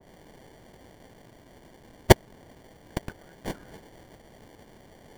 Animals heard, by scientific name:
Poecilimon ornatus